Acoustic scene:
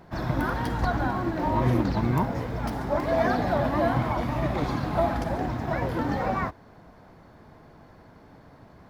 park